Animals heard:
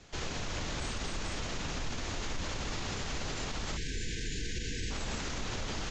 Golden-crowned Kinglet